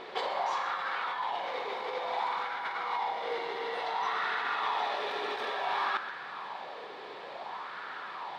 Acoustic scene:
subway